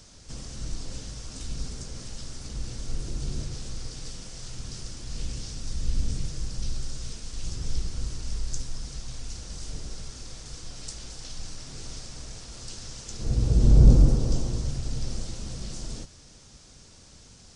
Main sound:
thunder